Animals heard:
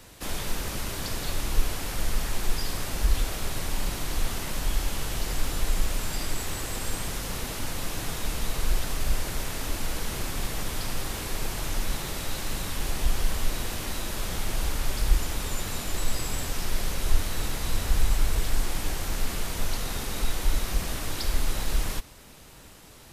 Dusky Flycatcher, Golden-crowned Kinglet, Mountain Chickadee